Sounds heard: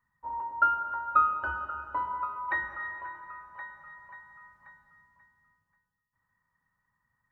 piano, keyboard (musical), musical instrument, music